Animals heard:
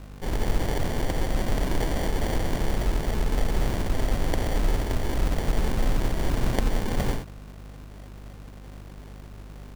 Ovenbird